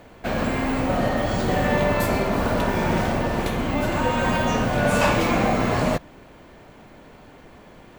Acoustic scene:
cafe